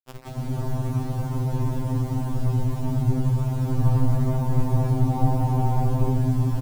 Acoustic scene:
subway